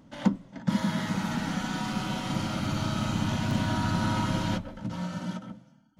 scanner NR
Recording of my HP Scanner. processed with Adobe Audition to remove some of the noise (worked quite well IMO)
gritty, noise, electric, household, processed, machine